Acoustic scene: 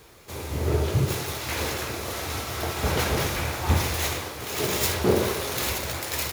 restroom